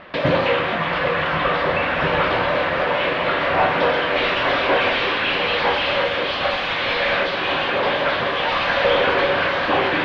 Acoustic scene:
restroom